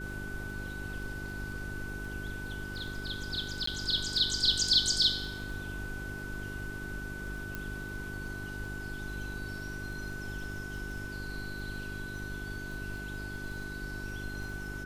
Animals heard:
Ovenbird, Red-eyed Vireo, Winter Wren